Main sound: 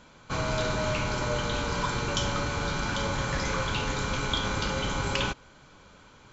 pump